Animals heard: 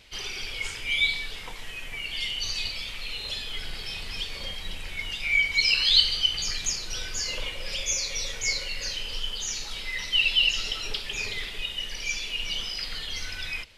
Apapane, Iiwi, Warbling White-eye